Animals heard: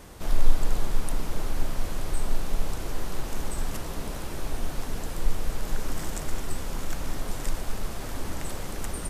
Eastern Chipmunk